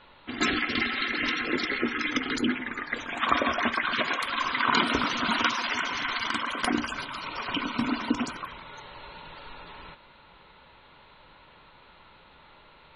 Toilet Flush Tank Fill
Toilet flushing tank filling to shut-off
flush, noise, toilet, water